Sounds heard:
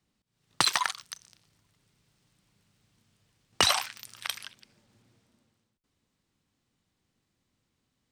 shatter, glass